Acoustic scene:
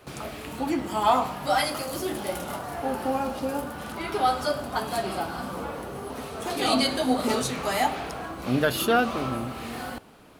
cafe